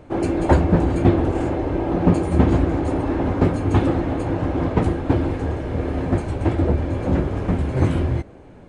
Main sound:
train